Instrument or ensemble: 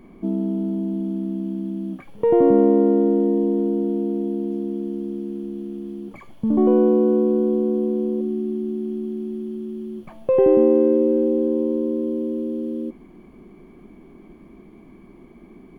electric guitar